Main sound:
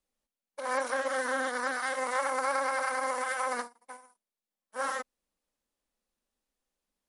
insect buzz